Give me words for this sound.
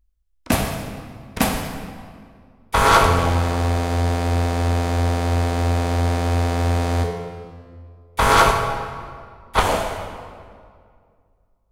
Energy Sword
Laser, Sword, Energy-sword, Electricity, Sci-Fi, Lightsaber, Beam